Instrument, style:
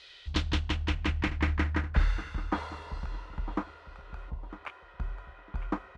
drum kit, blues